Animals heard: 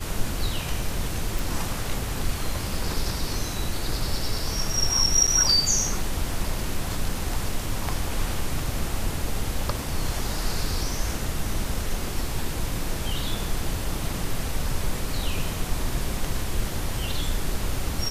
Black-throated Blue Warbler, Black-throated Green Warbler, Blue-headed Vireo